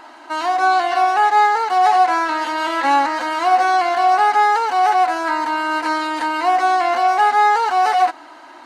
Sarangi is a traditional instrument held upright and bowed across. Ambient/Sympathetic Stings to give a natural reverb.
From the Dhol Foundation Archive - Enjoy
Indian, Sarangi, Skin, Tuned, Violin